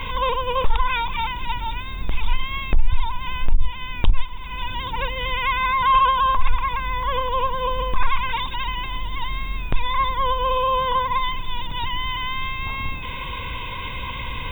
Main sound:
mosquito